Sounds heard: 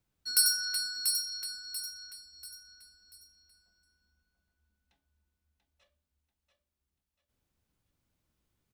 doorbell, door, domestic sounds and home sounds, alarm